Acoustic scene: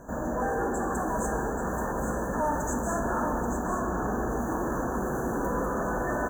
subway station